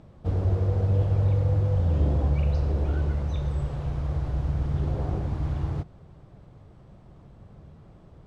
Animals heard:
Gray Catbird